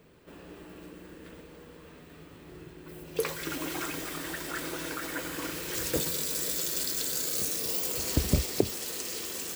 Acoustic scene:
kitchen